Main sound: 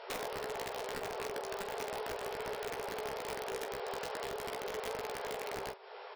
fan